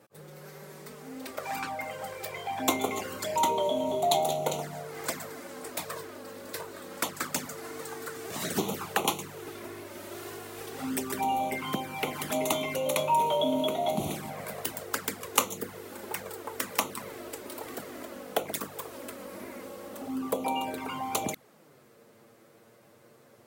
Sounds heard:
keyboard typing, phone ringing